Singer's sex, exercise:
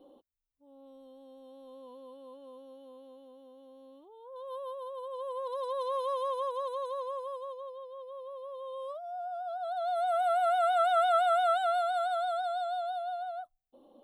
female, long tones